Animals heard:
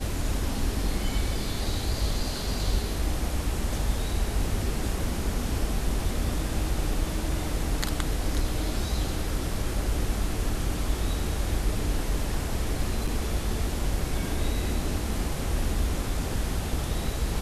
Common Yellowthroat, Ovenbird, Wood Thrush